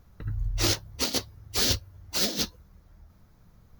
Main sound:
sniff